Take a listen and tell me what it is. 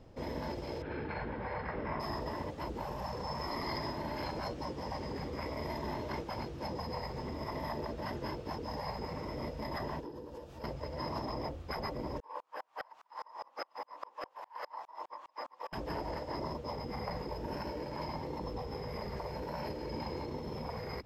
Stone rolling on stone pestle & mortar
a pestle and mortar scraping against each other. stone on stone. recorded on a rode ntg3.